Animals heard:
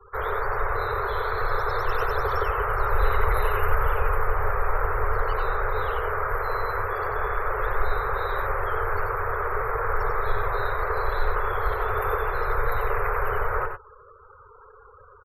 Dusky Flycatcher, MacGillivray's Warbler, Mountain Chickadee, Western Tanager